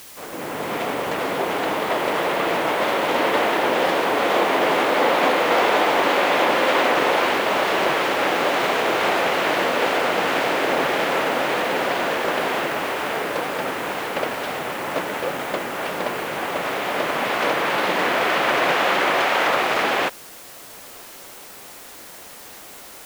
Heavy Rain - Metal Roof
Heavy rain on a metal roof.
rain, weather